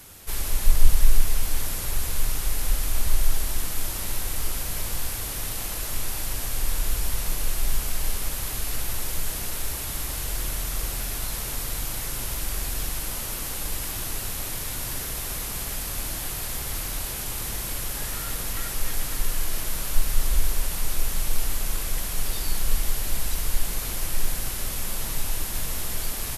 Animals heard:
Erckel's Francolin, Hawaii Amakihi